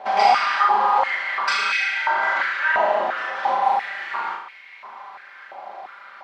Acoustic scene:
cafe